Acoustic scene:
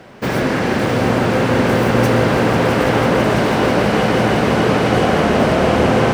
subway station